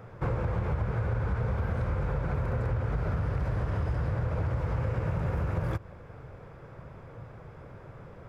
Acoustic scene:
street